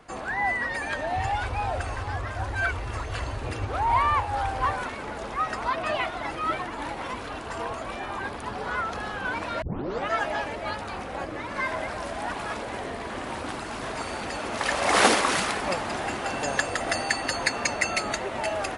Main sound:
singing